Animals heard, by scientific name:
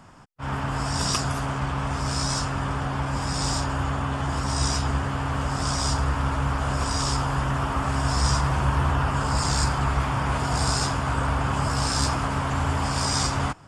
Neotibicen robinsonianus